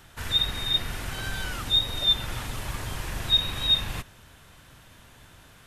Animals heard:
Red-backed Scrub-Robin